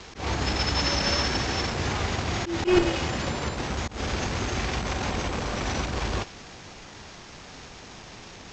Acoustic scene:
street